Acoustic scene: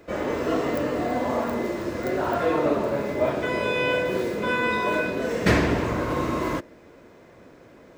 subway station